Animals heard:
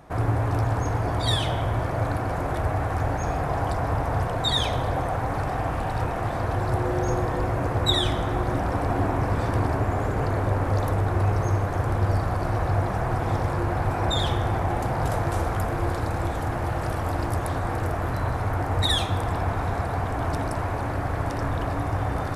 Northern Flicker, unidentified bird